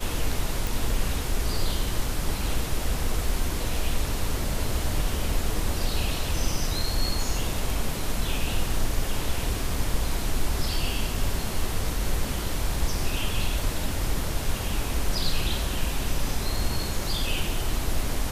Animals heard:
Black-throated Green Warbler, Red-eyed Vireo